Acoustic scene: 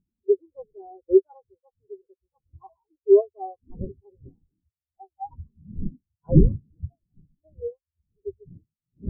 car